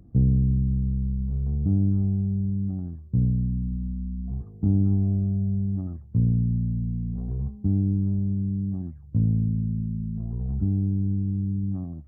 Dark loops 004 bass version 2 wet 80 bpm
piano, 80, loop, 80bpm, bass, loops, dark, bpm